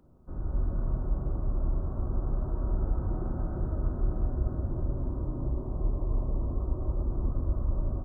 Sound built from bass drone mixed with delayed bells sound and wind sound. Effect is wind-like drone with subtle bells sound emerging.